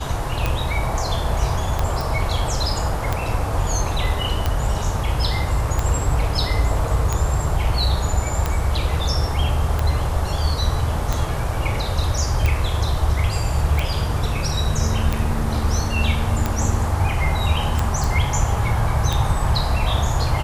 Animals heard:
Gray Catbird